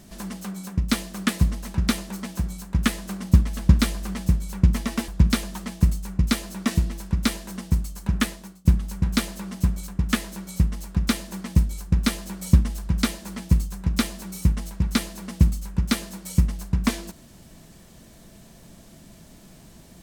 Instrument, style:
drum kit, rock